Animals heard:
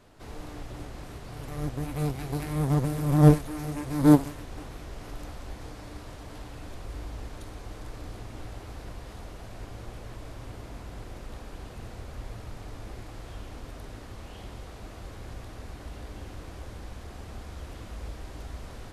Great Crested Flycatcher